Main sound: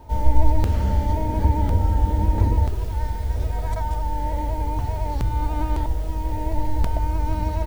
mosquito